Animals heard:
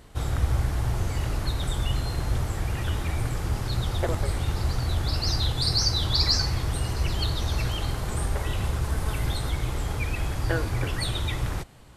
American Goldfinch, Common Yellowthroat, Gray Catbird, unidentified bird